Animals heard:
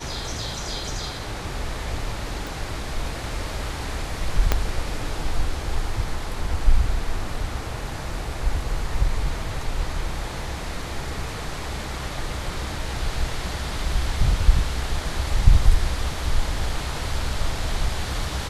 Ovenbird